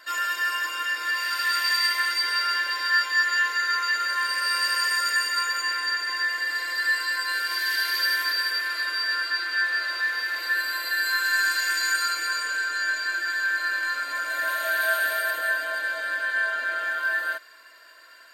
Ambience, Wind Chimes, A
Then I added some extra reverb and EQ'd out the bass in Audacity and this is the result. I'll never have a use for it, so perhaps someone else will.
An example of how you might credit is by putting this in the description/credits:
Originally edited using "Paul's Extreme Sound Stretch" Software and Audacity on 31st August 2016.
ambience, soundscape, chimes, unicorns, calm, bright, paulstretch, wind, chime, rainbows, magic, background, stretch, ambiance, sparkling, sparkle, shimmering, shimmer, paul